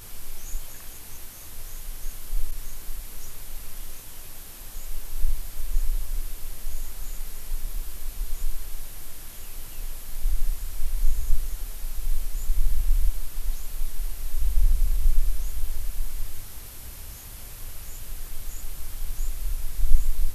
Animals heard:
White-crowned Sparrow